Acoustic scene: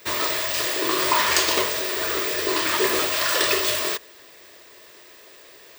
restroom